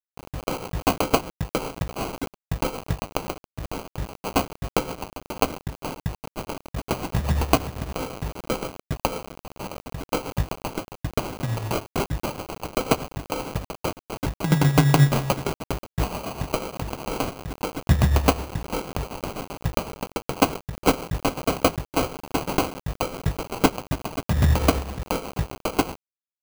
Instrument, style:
drum kit, latin